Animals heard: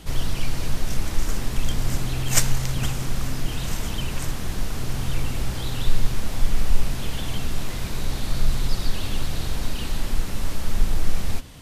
Ovenbird, Red-eyed Vireo